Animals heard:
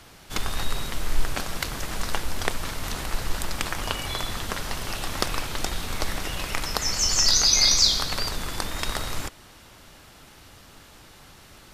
Chestnut-sided Warbler, Eastern Wood pewee, Rose-breasted Grosbeak, Wood Thrush